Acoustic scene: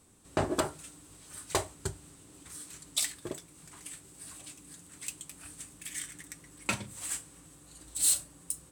kitchen